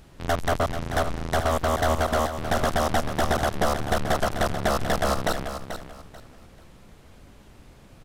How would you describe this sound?
A rather noisy and rhythmic patch created with a Nord Modular synth. Lots of self modulation and feedback created this. Slides down in pitch over time.